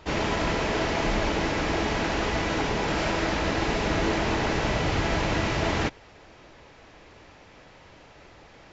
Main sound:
fan